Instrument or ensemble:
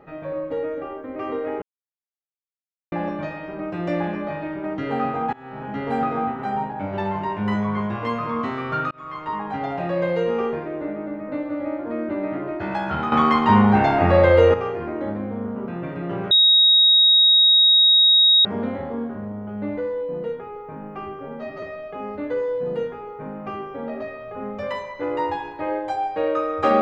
solo piano